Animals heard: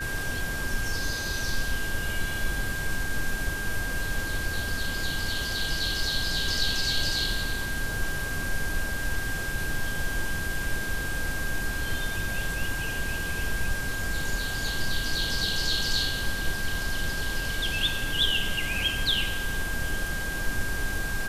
Chestnut-sided Warbler, Ovenbird, Scarlet Tanager, Tufted Titmouse, Wood Thrush